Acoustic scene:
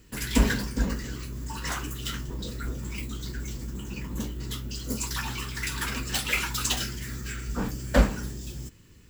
kitchen